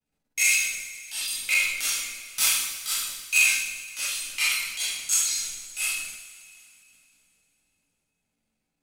Sound Design Sword Clanging edited
Recorded myself and my roommate sparring with daggers, all of our sounds are removed and it is only the clashing of the weapons. Enjoy.